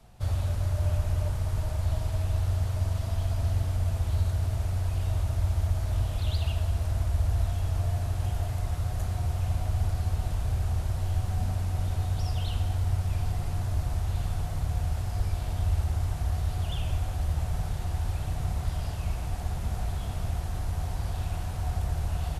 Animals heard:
Red-eyed Vireo